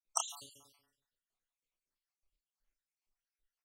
A short synthesized spark. From my Sparks sample pack.